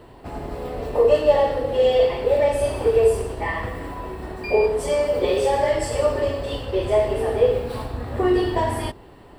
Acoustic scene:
elevator